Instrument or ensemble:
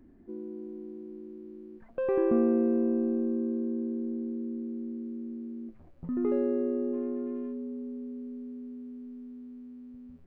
electric guitar